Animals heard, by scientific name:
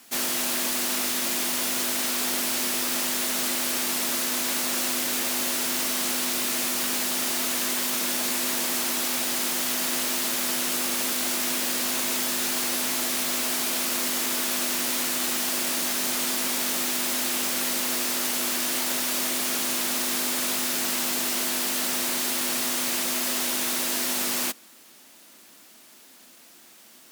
Chorthippus mollis